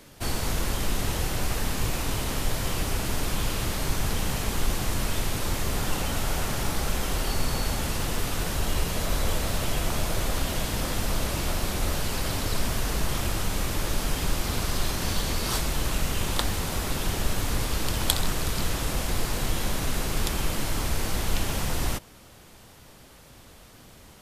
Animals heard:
Black-throated Green Warbler, Hermit Thrush, Ovenbird